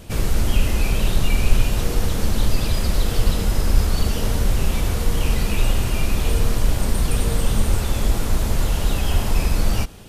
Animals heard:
American Robin, Black-throated Green Warbler, Ovenbird, Red-eyed Vireo